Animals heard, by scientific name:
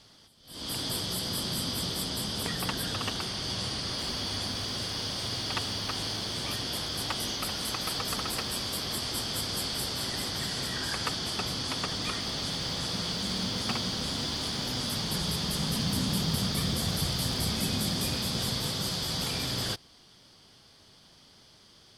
Yoyetta celis